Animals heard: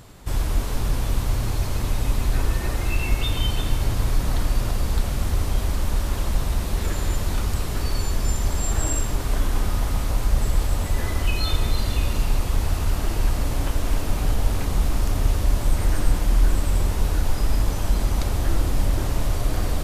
Golden-crowned Kinglet, Hermit Thrush